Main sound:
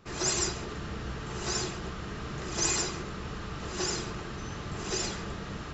slide rail